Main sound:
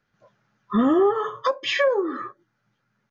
sneeze